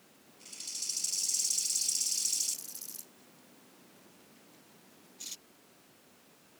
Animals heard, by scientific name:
Chorthippus biguttulus